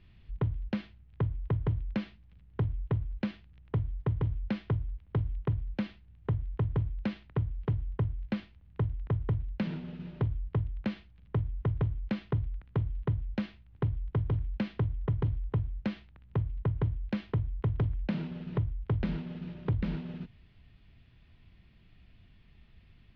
Boom Bap Hiphop Kick Snare Loop 95 BPM
Drum, pack, school, Hiphop, Lofi, Beat, loops, music, sample, Snare, Boom, rap, Loop, old, 95, samples, BPM, Kick, Bap